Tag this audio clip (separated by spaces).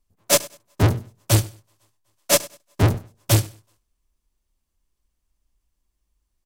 120-bpm beat computer electronic loop noise